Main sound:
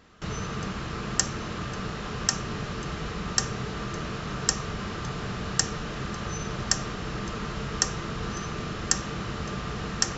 valve